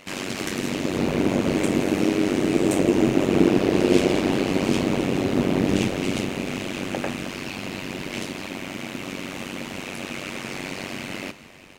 20160416 wind.gust.door.01
Gusty wind knocks at door, Audiotechnica BP4025, Shure FP24 preamp, PCM-M10 recorder. Recorded near La Macera (Valencia de Alcantara, Caceres, Spain)
knock, howling, wind, ambiance, dreary, storm, gusty, field-recording, dark, bang, sinister, nature